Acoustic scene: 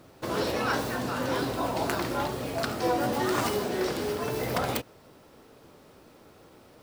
crowded indoor